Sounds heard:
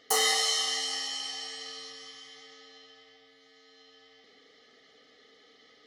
hi-hat, cymbal, percussion, musical instrument, music